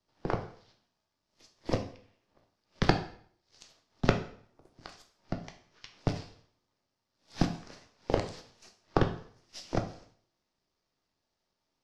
Realistic Footsteps
heres some generic footstep sounds i recorded, enjoy guys
recorded with Sony HDR PJ260V then edited using Audacity
steps, step, floor, field-recording, walk, footstep, ground, feet, walking, shoe, shoes, footsteps, sound, foley, foot